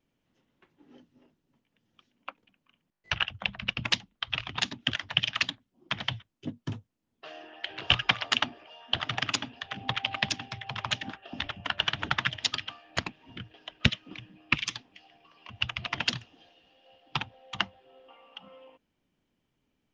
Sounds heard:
keyboard typing, phone ringing